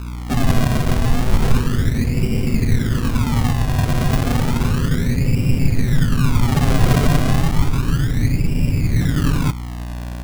Ambient sound of nature in alley near the village.